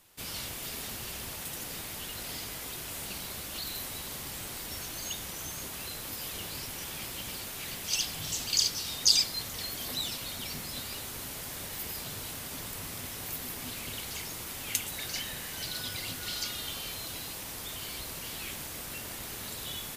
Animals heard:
White-browed Sparrow-Weaver